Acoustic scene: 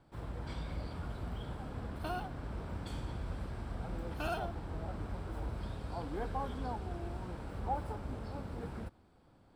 park